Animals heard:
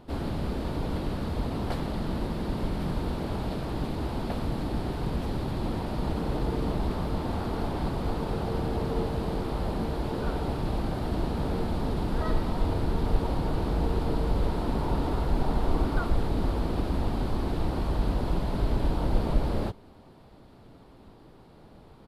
Canada Goose